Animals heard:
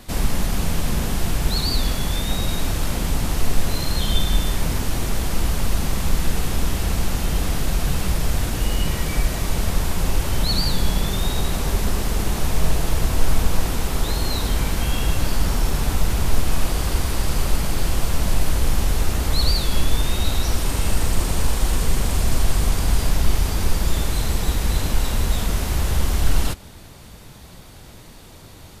Eastern Wood pewee, Ovenbird, Red Squirrel, Wood Thrush